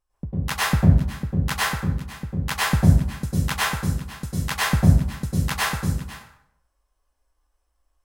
Simple drumloop. I'm often looking for simple 909 drum loops.
Clip starts with 8 drumbeats, then 8 claps added and at last 8 closed high hats added.
Only adjustments are velocity changes.